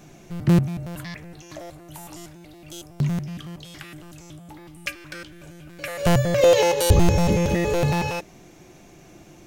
Digital error in music transmission
Digital clock error through S/PDIF port of M-Audio 1814 sound card. Very common.
Error, Failure, Digital, Fail, Interruption, Bug, Loss, SPDIF